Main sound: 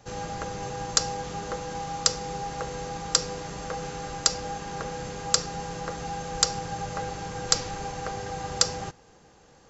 valve